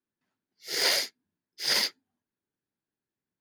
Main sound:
sniff